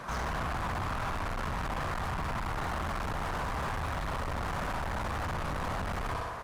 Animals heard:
Yellow Warbler